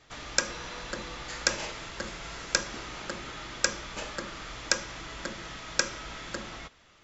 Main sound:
valve